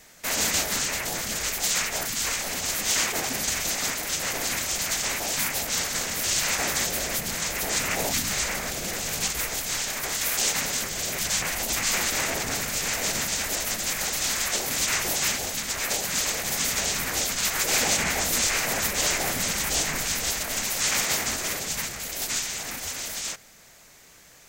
Noise Garden 19
1.This sample is part of the "Noise Garden" sample pack. 2 minutes of pure ambient droning noisescape. Heavy rainy and windy noise.
drone, effect, soundscape, reaktor, electronic, noise